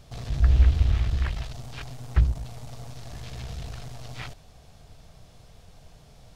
distorted noise
zniekształcony szum